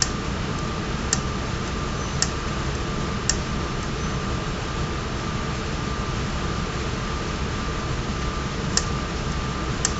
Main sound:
valve